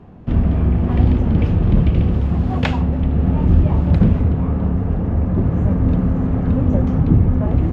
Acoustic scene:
bus